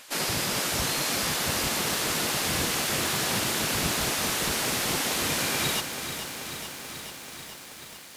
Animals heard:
Hermit Thrush